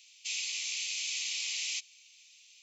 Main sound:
fan